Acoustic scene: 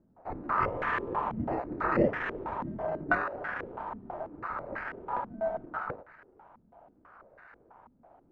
residential area